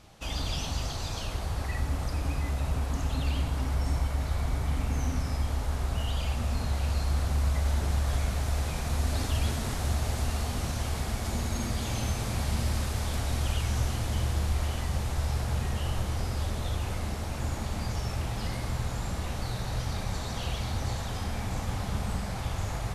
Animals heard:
Gray Catbird, Ovenbird, Red-eyed Vireo, White-breasted Nuthatch